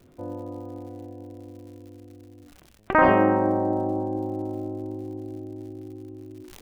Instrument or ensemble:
electric guitar